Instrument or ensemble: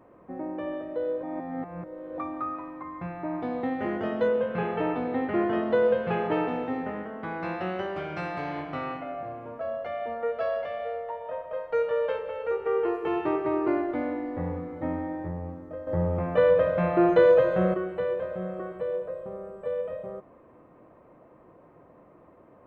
solo piano